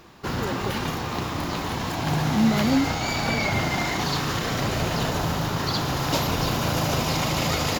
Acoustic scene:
residential area